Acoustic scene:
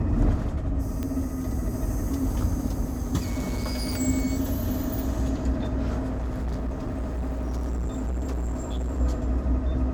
bus